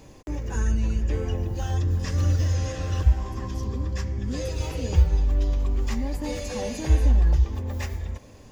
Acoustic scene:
car